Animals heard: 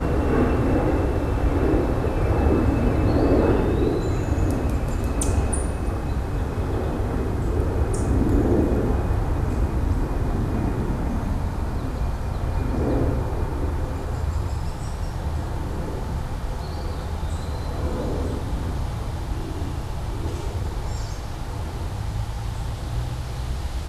American Robin, Eastern Wood-Pewee, Hairy Woodpecker, Ovenbird